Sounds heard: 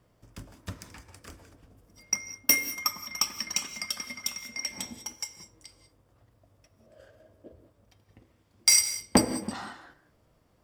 cutlery dishes, keyboard typing